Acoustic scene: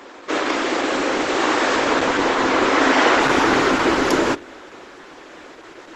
street